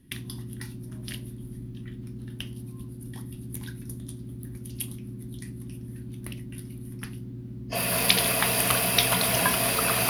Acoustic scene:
restroom